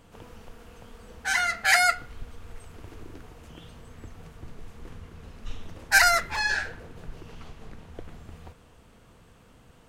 Bird and bees
Recording chain: AT3032 microphones - Sound Devices MixPre - Edirol R09HR
sound-recordist, australian-magpie, squak, out-take